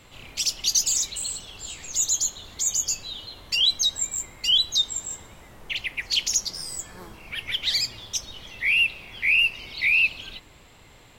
140809 FrybgWb CompostHeap Evening F
A summer evening in a vineyard by the German town of Freyburg on Unstrut.
The recording abounds with natural background noises (wind in trees, birds, insects).
The recorder is located next to a compost heap at the bottom of the vineyard, facing across the valley below.
These are the FRONT channels of a 4ch surround recording.
Recording conducted with a Zoom H2, mic's set to 90° dispersion.